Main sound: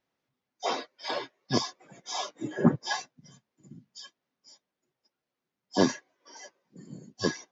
sniff